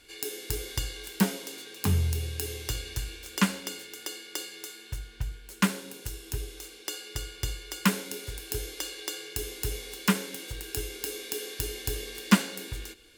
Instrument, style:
drum kit, latin